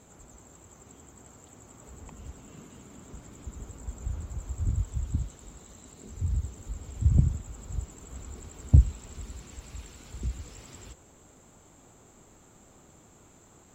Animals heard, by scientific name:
Gryllodes sigillatus